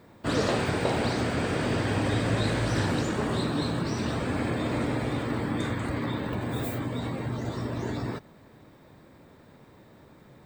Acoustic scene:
residential area